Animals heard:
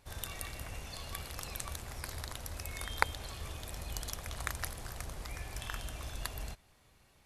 Blue Jay, Wood Thrush